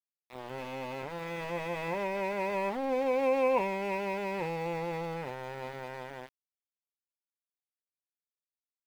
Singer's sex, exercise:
male, arpeggios